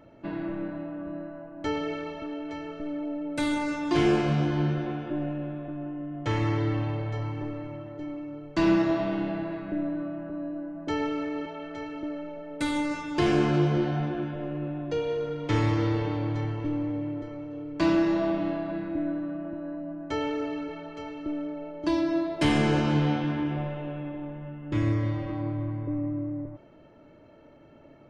Sadnes piano loop.
edited in Ableton live,Kontakt synth.